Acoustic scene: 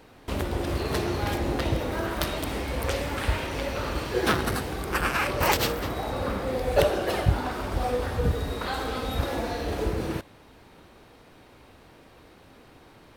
subway station